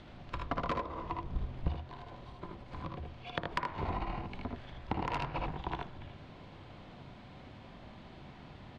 Using a can opener
can-opener, crunch, wrench